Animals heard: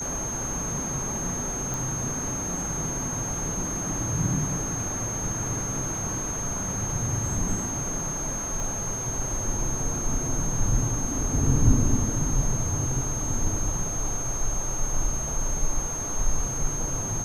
Golden-crowned Kinglet